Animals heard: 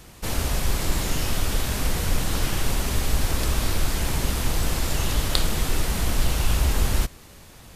Black-capped Chickadee, Red-eyed Vireo